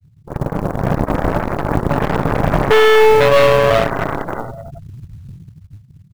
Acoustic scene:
elevator